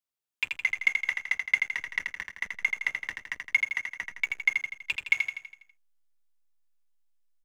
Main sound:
drip